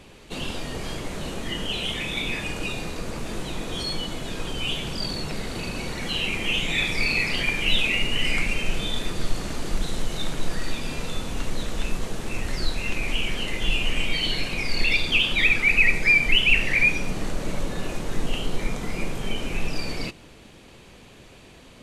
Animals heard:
Iiwi, Red-billed Leiothrix